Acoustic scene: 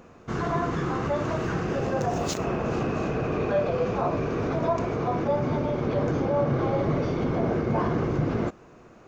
subway